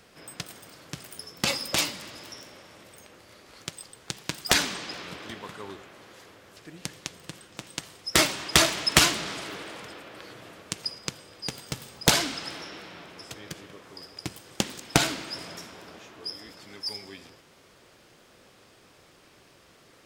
adult professional boxer hits punching bag with trainer comments in Russian 02
Professional boxer hits punching bag while training routine, his trainer gives some comments in Russian language. Huge reverberant gym.
Recorded with Zoom F8 field recorder & Rode NTG3 boom mic.
training, hits, punching, gym, fighter, kid, box, boxing, trainer, sport, Russian, punch, boy, punching-bag